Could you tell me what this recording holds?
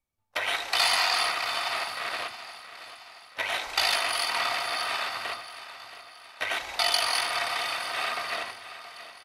Angle grinder - Fein 230mm - Stop 4 time
Fein angle grinder 230mm (electric) turned on and pushed four times against steel.
4bar, 80bpm, crafts, fein, grind, industrial, labor, loop, machine, metalwork, motor, tools, work